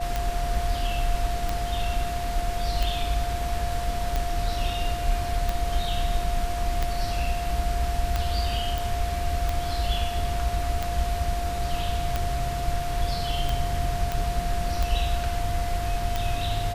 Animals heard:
Red-eyed Vireo